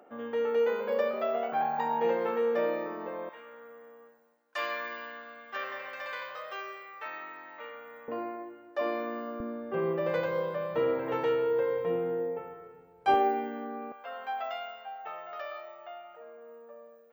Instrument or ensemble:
solo piano